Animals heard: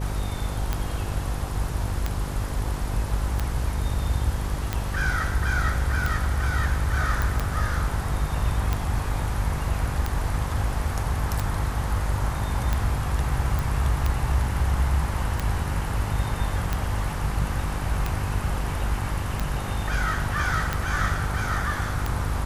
American Crow, Black-capped Chickadee